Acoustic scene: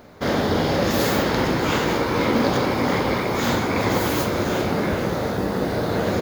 residential area